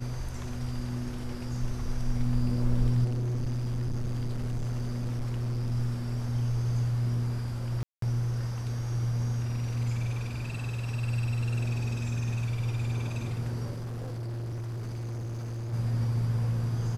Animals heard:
Hoffmann's Woodpecker